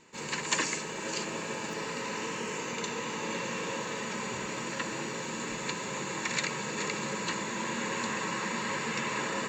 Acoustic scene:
car